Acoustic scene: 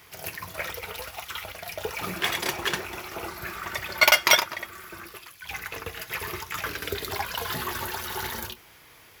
kitchen